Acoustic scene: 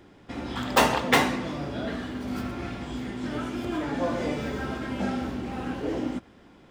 cafe